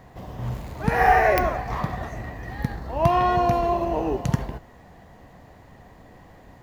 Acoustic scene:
park